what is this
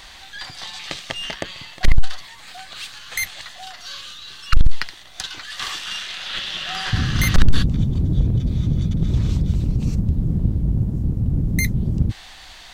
Caçadors de Sons Dr. Puigvert
Soundtrack from the workshop "Caçadors de sons" by the students from "Dr. Puigvert" school.
Composició del alumnes de 3er de l'ESO del Institut Dr. Puigvert, per el taller Caçadors de sons.
Fundacio-Joan-Miro, Barcelona, Tallers, Cacadors-de-sibs